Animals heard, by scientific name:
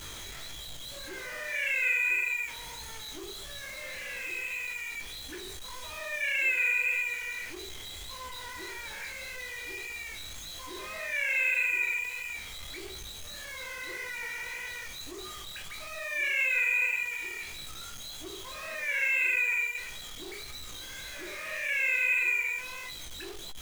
Adenomera diptyx, Leptodactylus labyrinthicus, Physalaemus albonotatus